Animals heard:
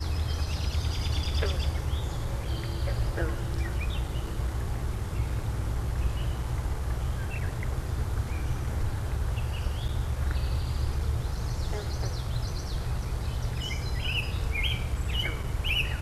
American Robin, Common Yellowthroat, Eastern Towhee